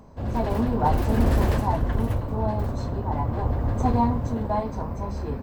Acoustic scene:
bus